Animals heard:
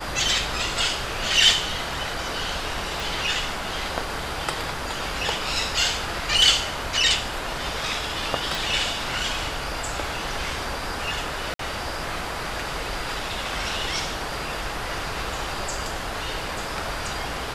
Crimson-fronted Parakeet, Rufous-capped Warbler